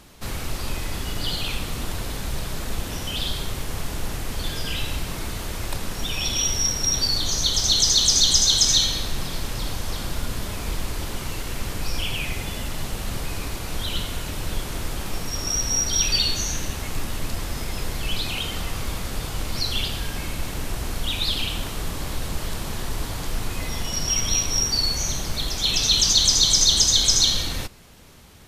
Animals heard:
Black-throated Green Warbler, Ovenbird, Red-eyed Vireo, Wood Thrush